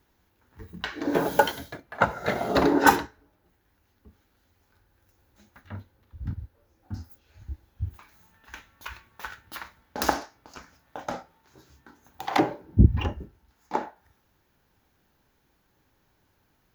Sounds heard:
door open close, footsteps, wardrobe drawer open close